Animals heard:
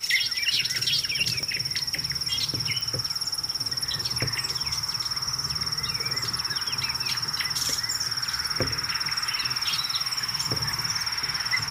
Fork-tailed Drongo